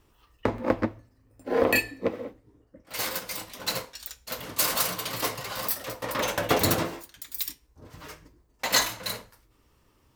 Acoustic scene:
kitchen